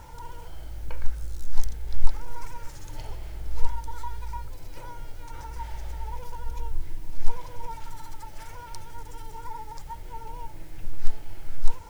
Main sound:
mosquito